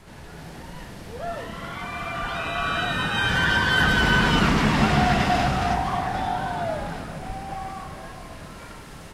Roller Coaster Screams, A
A pass-by of screams from the roller coaster "Expedition Everest" at Disney's "Animal Kingdom" theme park. The passengers appear to be quite frightened. The ride has a waterfall on its side, which can be heard as a white noise hiss on the left.
An example of how you might credit is by putting this in the description/credits:
The sound was recorded using a "H1 Zoom recorder" on 9th August 2017.